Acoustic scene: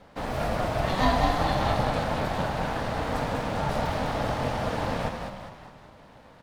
subway station